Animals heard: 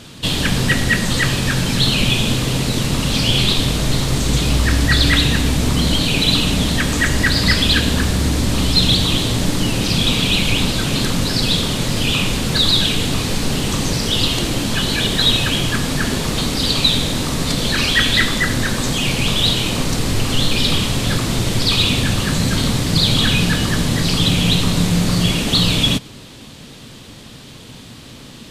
American Robin, Red-eyed Vireo